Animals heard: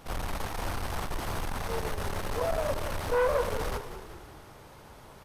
Golden-crowned Kinglet, Mourning Dove